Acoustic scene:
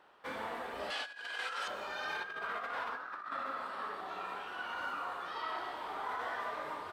crowded indoor